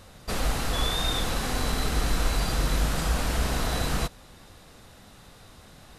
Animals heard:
Western Wood-Pewee